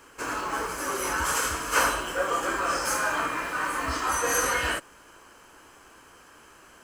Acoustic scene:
cafe